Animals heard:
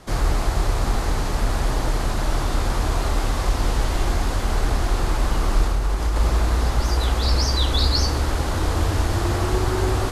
Common Yellowthroat